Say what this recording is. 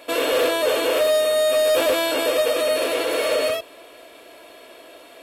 Effect was created with a standard wood violin. I used a tascam DR-05 to record. My sounds are completely free, use them for whatever you'd like.